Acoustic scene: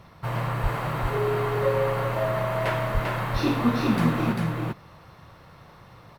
elevator